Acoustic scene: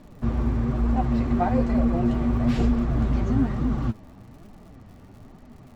bus